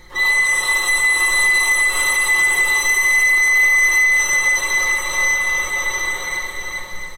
violin arco non vib B5
violin arco non vibrato
arco, non, vibrato, violin